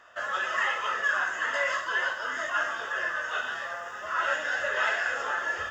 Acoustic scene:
crowded indoor